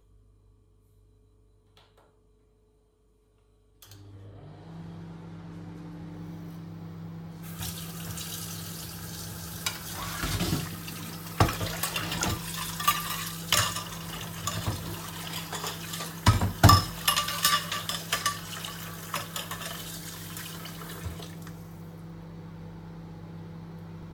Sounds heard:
cutlery dishes, microwave, running water